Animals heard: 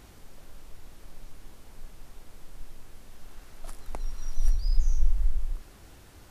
Black-throated Green Warbler, Yellow-rumped Warbler